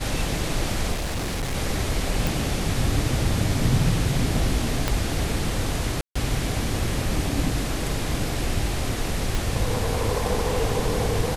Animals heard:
Pileated Woodpecker